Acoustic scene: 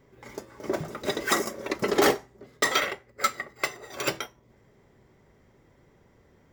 kitchen